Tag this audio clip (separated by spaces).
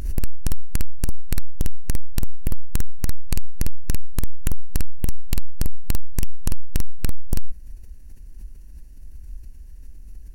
abstract click dance digital effect electric electronic freaky future fx glitch ground-loop lo-fi loop noise sci-fi sfx sound soundeffect strange weird